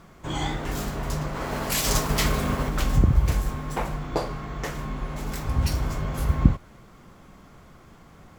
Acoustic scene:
elevator